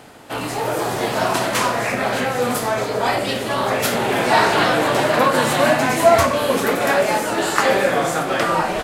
Hip Mediterranean Restaurant Ambience
The sound of a busy Los Angeles bar/restaurant that sells mediterranean type food.
ambience, bar, chatter, crowd, field-recording, los-angeles, people, restaurant, talking, voices